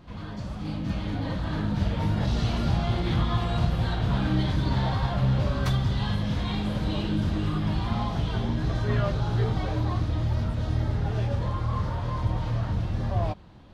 STREET AMBIENCE 3
This is three of three stereo images that I captured on the 24th May in Market Weighton in East Yorkshire at an annual village event called "The Giant Bradley Day". It was a very hot day and I wandered up and down the crowded main street amongst stalls, food sellers and children's entertainers.
ambient, yorkshire, summer, happy, crowd, street, fete, fayre, people